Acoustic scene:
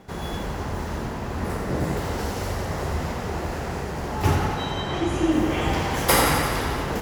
subway station